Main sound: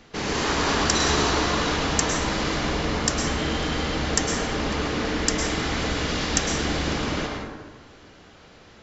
valve